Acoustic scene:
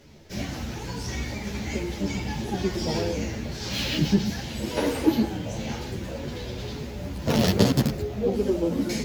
restaurant